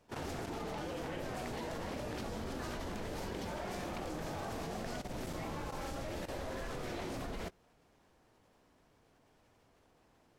footsteps large crowd int metro subway steps good smooth movement Montreal, Canada
crowd, large